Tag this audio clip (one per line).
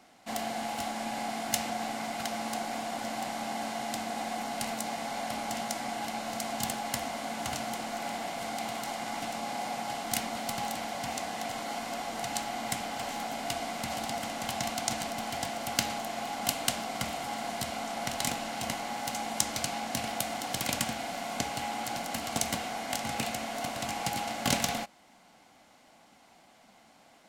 pour
crackle
cornelius
switch
food
cook
snap
fan
pop-corn